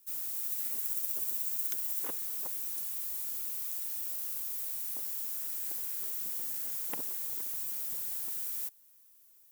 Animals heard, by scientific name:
Omocestus bolivari